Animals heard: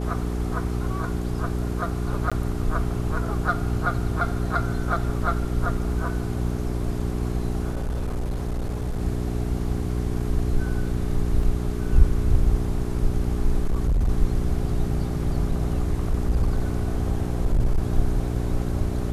Canada Goose